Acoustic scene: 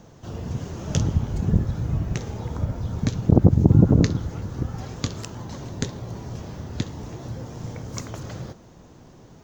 park